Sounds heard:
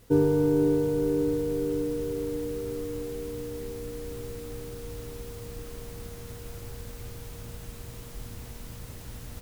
strum, guitar, plucked string instrument, musical instrument, music